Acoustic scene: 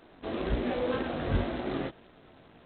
crowded indoor